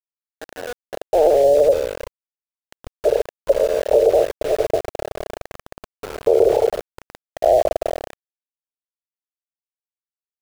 sonido tripas
ruido tripa belly noise
tripa, noise, ruido, belly